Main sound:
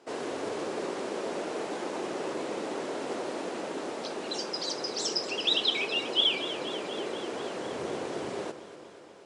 bird chirp